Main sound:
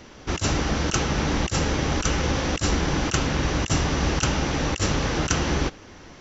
valve